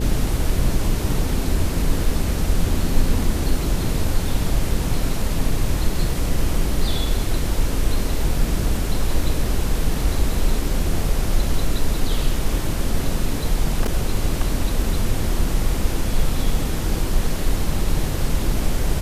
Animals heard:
Blue-headed Vireo, Red Crossbill